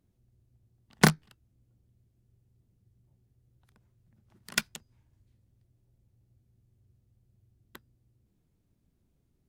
briefcase locks
business briefcase latch opened and closed a few times.
Sennheiser 416T -> Sound Devices MixPre -> Zoom H4N.
click, foley, lock, briefcase, latch